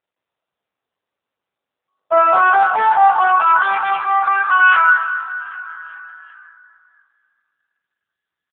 DW 140 E MEL PHRASE 2
DuB HiM Jungle onedrop rasta Rasta reggae Reggae roots Roots
DuB, HiM, Jungle, onedrop, rasta, reggae, roots